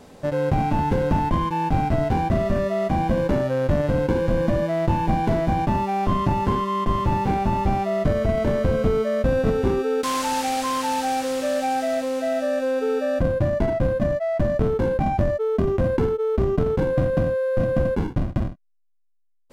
Pixel Song #19
Loop, Music, Pixel